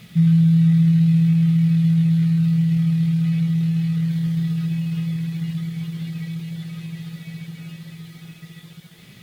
Dist Chr Emin rock
A (5th) string 7th fret, D (4th) string 5th fret. Down strum.
chords, distorted, distorted-guitar, distortion, guitar, guitar-chords, rhythm, rhythm-guitar